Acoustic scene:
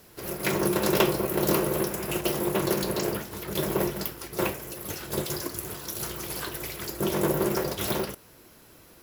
kitchen